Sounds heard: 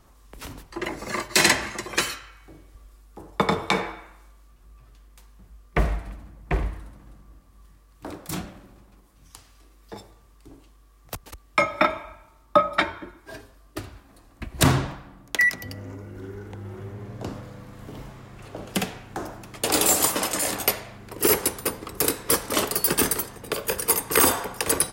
cutlery dishes, footsteps, microwave, wardrobe drawer open close